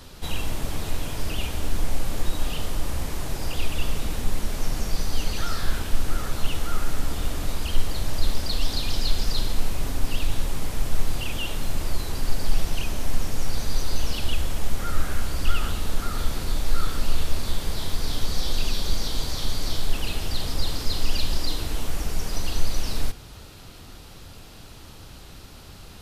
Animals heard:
American Crow, Black-throated Blue Warbler, Chestnut-sided Warbler, Ovenbird, Red-eyed Vireo